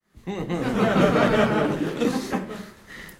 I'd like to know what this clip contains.
people laughing during a course. There is one man, which is quite loud in this recording. Recorded with Zoom h1.
people, auditorium, session, laugh, audience, crowd, concert